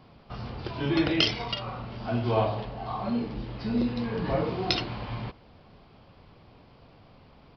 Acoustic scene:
restaurant